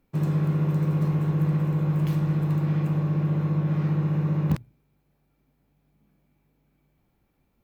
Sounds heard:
keyboard typing, microwave